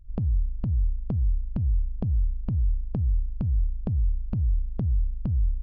Envelope and Sea Devil filter resonating